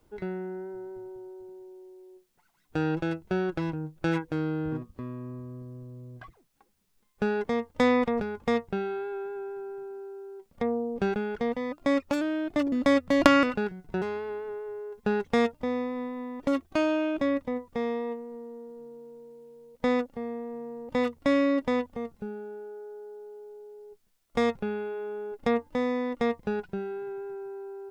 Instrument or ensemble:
acoustic guitar